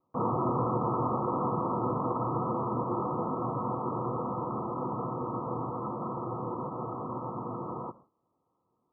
A laser hit with a massive reverb